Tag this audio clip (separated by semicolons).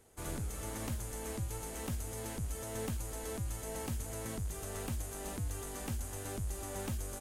analog; arturia; chip; chiptune; dance; digital; edm; electro; electronic; experiemental; glitch; hardware; house; korg; live; lofi; loop; novation; synth; synthwave; techno; trance